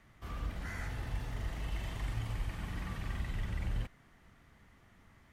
Exterior Residential Area Ambiance Bangalore India
Exterior ambiance captured at 7:30 am in a residential neighbourhood in Bangalore, India. Some birds, light passing vehicles, vendor shouting at a distance.